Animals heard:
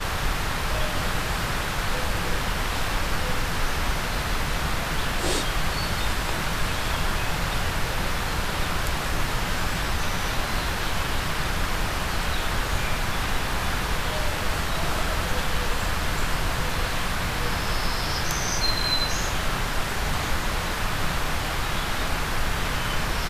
Black-throated Green Warbler, Hermit Thrush